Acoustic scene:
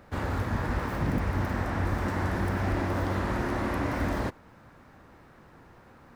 street